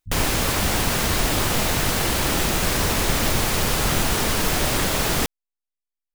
Some self-made 808s using various synthesizers.